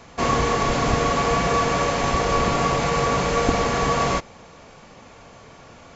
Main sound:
fan